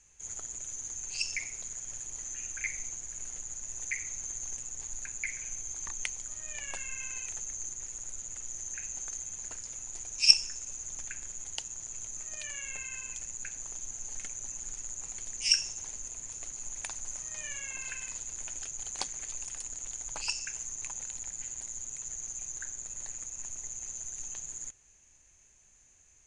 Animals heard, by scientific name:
Dendropsophus minutus, Leptodactylus podicipinus, Physalaemus albonotatus